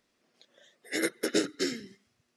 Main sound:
throat clearing